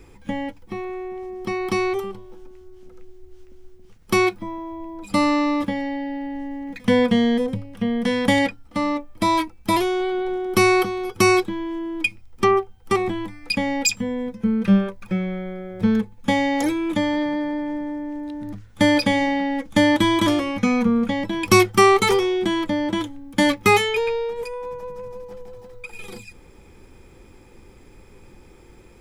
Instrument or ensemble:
acoustic guitar